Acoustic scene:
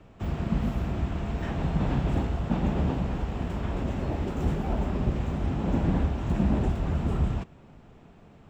subway